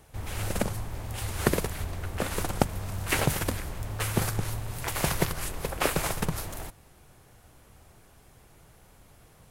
Walking in snow